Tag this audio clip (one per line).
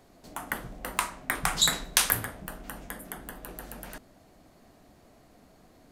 staff
ping-pong
sport
game
play
office